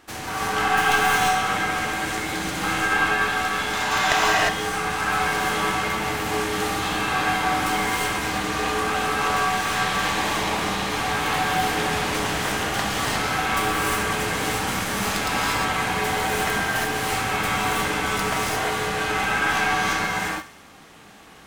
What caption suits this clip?
churchbells pealing on a rainy day. Senns MKH60 + MKH30 into Shure FP24 preamp and Edirol R09 recorder